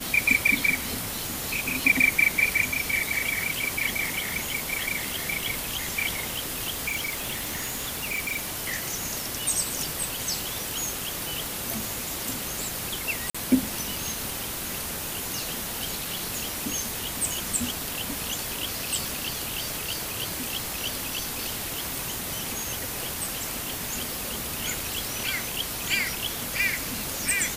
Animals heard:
Black-throated Barbet, Yellow-breasted Apalis